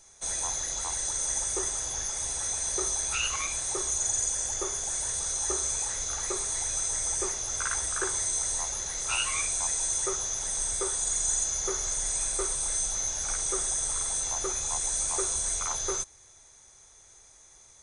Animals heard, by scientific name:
Boana albomarginata, Boana faber, Phyllomedusa distincta